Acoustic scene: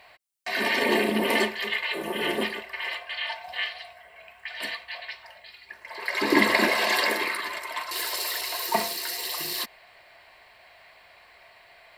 restroom